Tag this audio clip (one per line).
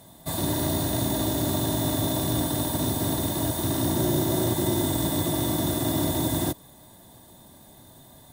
booting-up
bootup
computer
hard-drive
machine
mechanical
motor
operation